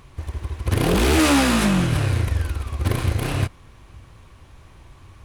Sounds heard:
motorcycle, motor vehicle (road), vehicle